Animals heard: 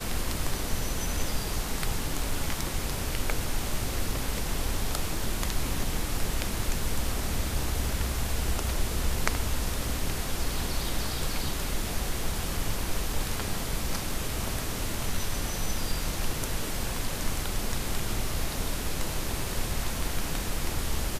Black-throated Green Warbler, Ovenbird